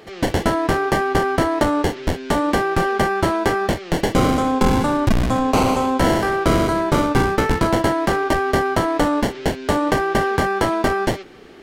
Video game music loop
Video game-esque music loop. Perfect for games, animations, and other types of media. Made in BeepBox.
chip, 8-bit, vgm, bleep